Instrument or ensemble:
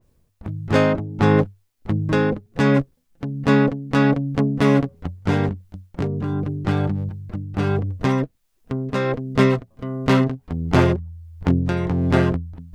acoustic guitar